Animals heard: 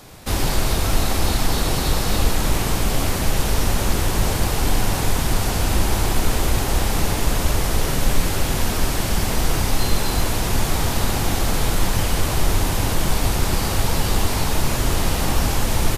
Black-throated Green Warbler, Ovenbird